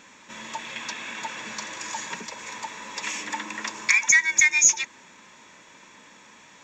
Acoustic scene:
car